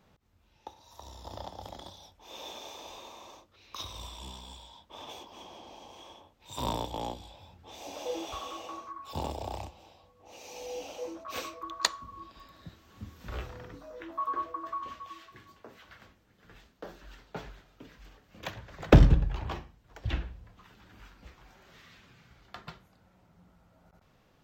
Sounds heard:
footsteps, phone ringing, window open close